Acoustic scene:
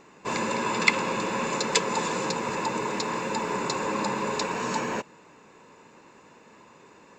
car